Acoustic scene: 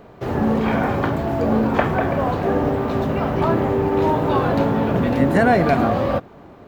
crowded indoor